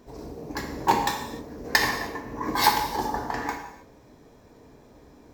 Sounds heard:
cutlery dishes